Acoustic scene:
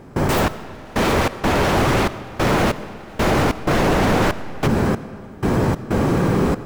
subway